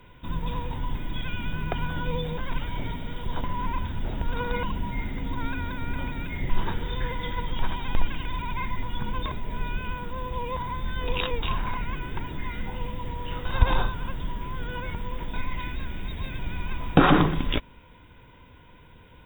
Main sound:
mosquito